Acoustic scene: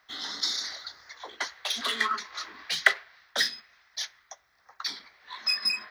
elevator